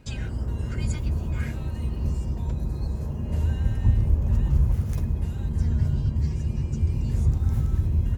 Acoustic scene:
car